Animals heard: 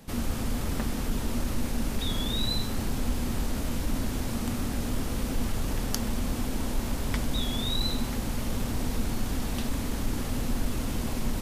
Eastern Wood pewee